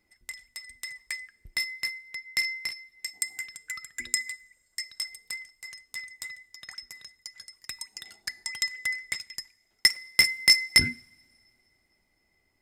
we can listen sounds recorded at home.
france, rennes, sonicsnaps, lapoterie